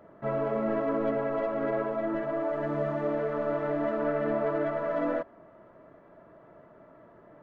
This is my improvisation, with midi-keyboard, you can use it with out my permission and you don`t have mention my name.
Synthetic, Artificial, Ambiance, Improvisation